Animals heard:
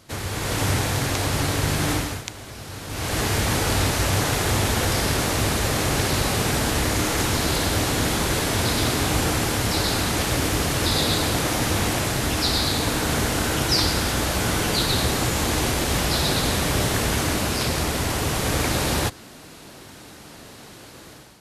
American Goldfinch